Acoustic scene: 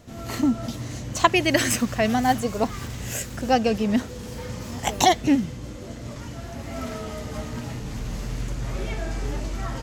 crowded indoor